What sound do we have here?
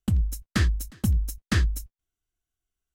Moving Trance Beat
This is a beat loop witch can be used in trance and or House productions.